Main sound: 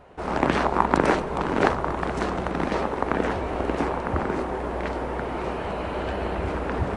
footsteps